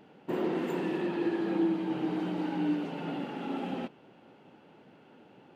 The Jubilee Line Sounds Like A Future F1 Car
I recorded this on the Jubilee line on the underground because I thought it sounded like a future F1 car. You could also say it sounds like a pod racer from star wars episode 1.